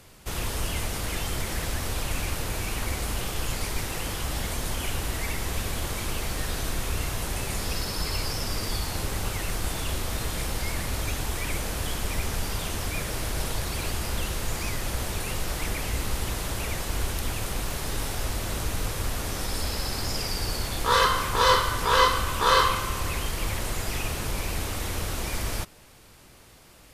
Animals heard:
Common Raven, Orange-crowned Warbler, Pacific-slope Flycatcher